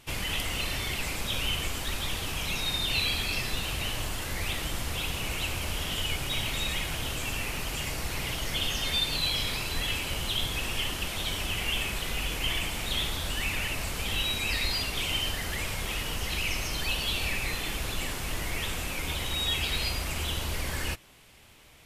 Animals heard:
American Robin, Hermit Thrush, Hermit Warbler